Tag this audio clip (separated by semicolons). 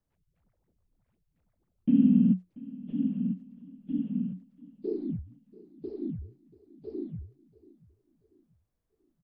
Delay; Experimental; LFO; Synth